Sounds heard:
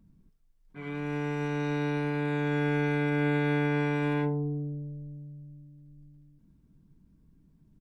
bowed string instrument, musical instrument, music